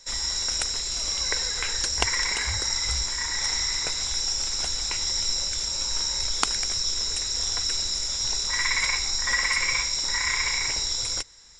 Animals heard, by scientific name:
Boana albopunctata, Dendropsophus cruzi